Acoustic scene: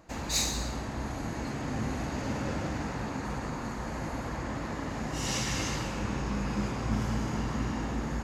residential area